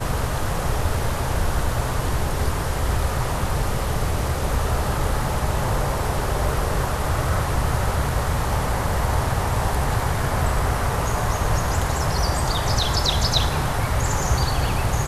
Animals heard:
Ovenbird